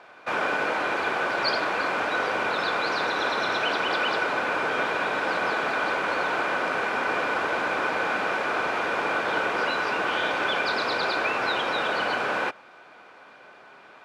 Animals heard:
Dusky Flycatcher, Fox Sparrow